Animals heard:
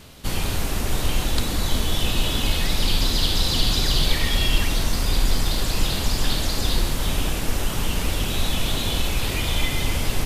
Black-throated Green Warbler, Ovenbird, Red-eyed Vireo, Veery, Wood Thrush